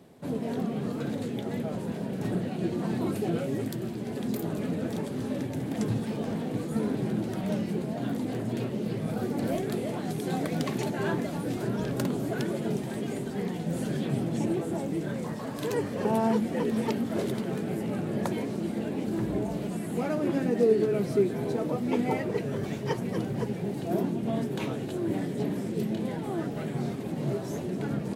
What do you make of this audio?
Audience waiting to a Musical in London